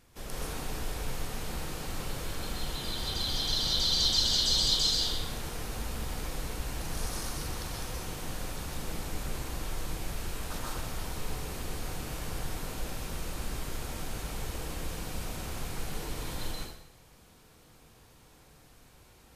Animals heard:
Ovenbird